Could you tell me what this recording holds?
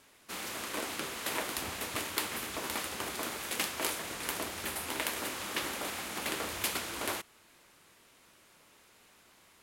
Kolkata, India, medium rain falling on Fiber Roof at midnight.
Recorded with Zoom H4N.